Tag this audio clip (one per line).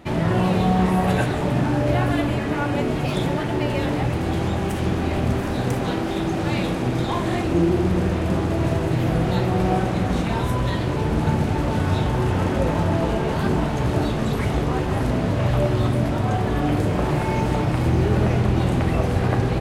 atmos
atmospheric
background-sound
city
general-noise
humans
melbourne
people
walking